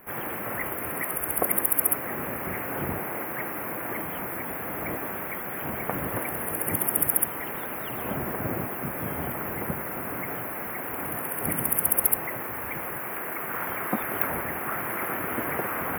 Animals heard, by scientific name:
Chorthippus apicalis